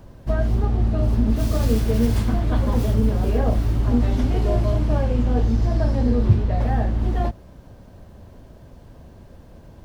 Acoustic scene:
bus